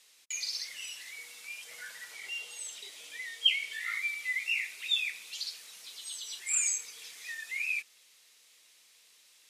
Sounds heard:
bird, wild animals, animal